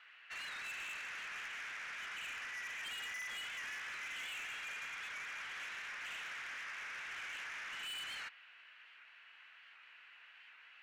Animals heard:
Hermit Thrush, Red-eyed Vireo